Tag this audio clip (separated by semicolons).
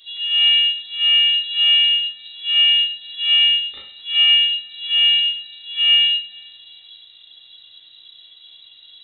note; organ